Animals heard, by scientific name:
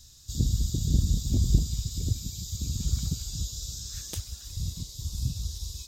Psaltoda plaga